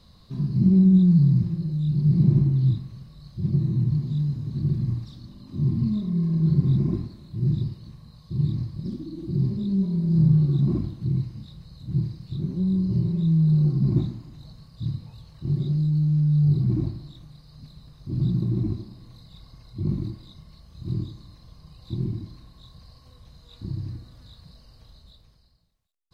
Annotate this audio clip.
Lion roars 2
Male lions roaring. Recorded at Ukutula Game Reserve, South Africa.
Mics used: Rode NT1A stereo pair in ORTF position
Recorder: Zoom H4Npro
ambience, field-recording, nature, ukutula, africa, south-africa, lion, lions, roar